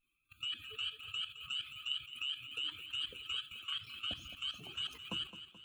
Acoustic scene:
park